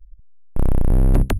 Gear shift
game, Alien, space